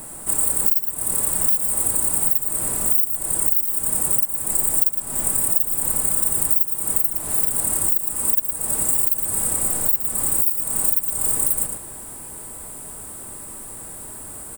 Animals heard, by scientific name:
Pholidoptera femorata